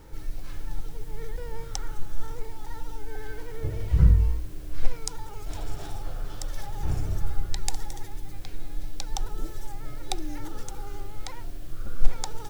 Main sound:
mosquito